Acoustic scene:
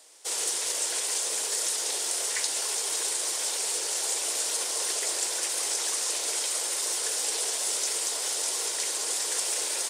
restroom